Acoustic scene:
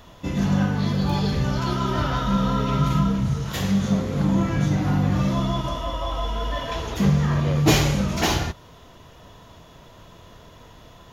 cafe